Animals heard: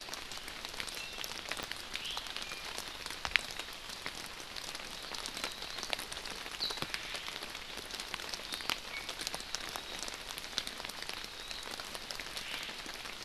Iiwi, Omao